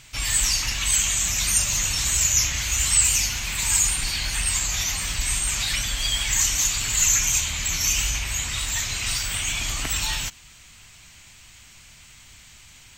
Birds chirping in the morning - Portland, OR
Birds recorded on my iPhone during a winter morning walk in Portland, OR.
Portland, birds, bird-sounds, morning-walk, field-recording, Oregon, bird-chirping